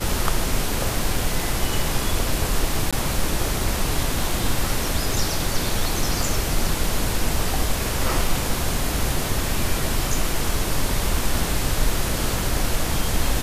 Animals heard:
Canada Warbler, Hermit Thrush